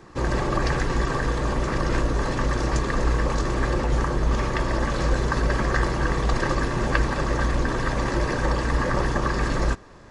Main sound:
washing machine